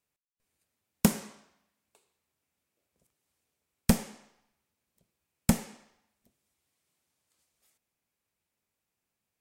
20x12x29 - Tupperware Perc 02
Spoon hitting tupperware container. Sounds like a muted snare
Percussion, Plastic, shplock, Tupperware